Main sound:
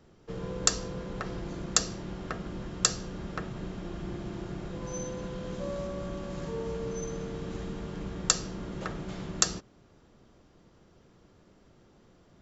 valve